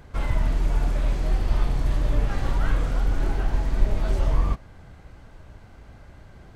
Recordings from "Prater" in vienna.